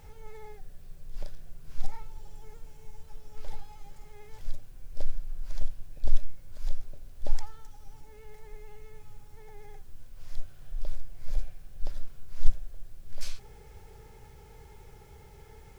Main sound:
mosquito